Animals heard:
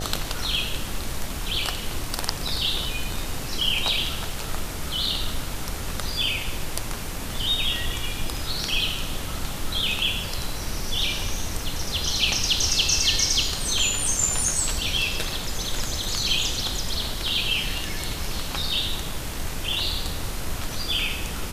American Crow, Black-and-white Warbler, Black-throated Blue Warbler, Blackburnian Warbler, Ovenbird, Red-eyed Vireo, Wood Thrush